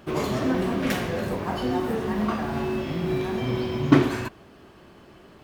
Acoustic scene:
crowded indoor